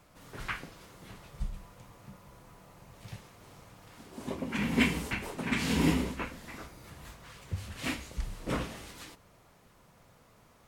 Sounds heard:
footsteps